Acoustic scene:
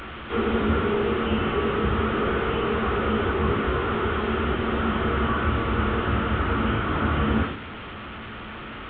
subway